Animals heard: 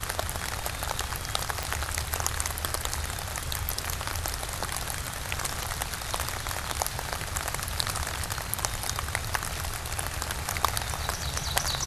Black-capped Chickadee, Ovenbird